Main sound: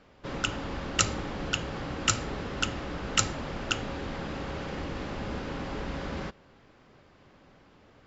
valve